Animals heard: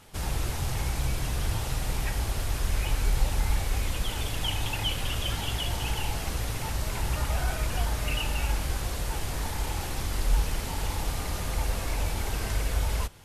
Common Bulbul